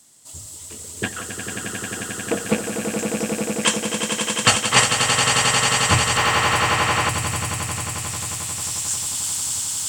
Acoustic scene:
kitchen